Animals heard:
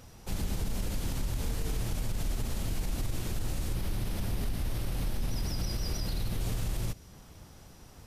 Yellow-rumped Warbler